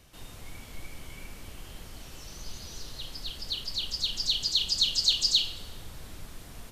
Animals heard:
Black-capped Chickadee, Chestnut-sided Warbler, Ovenbird, Tufted Titmouse